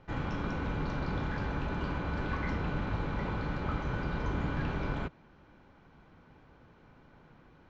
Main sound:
pump